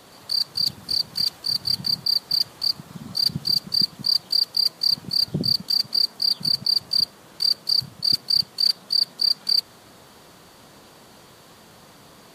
a single cricket, low wind noises, recorded with iPhone 6 in mono
ambient, field